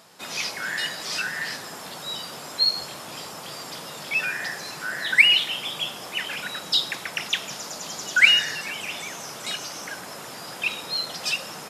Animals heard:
Slate-colored Boubou